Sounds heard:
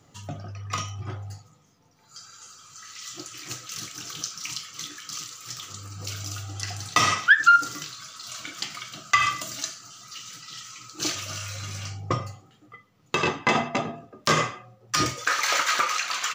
cutlery dishes, phone ringing, running water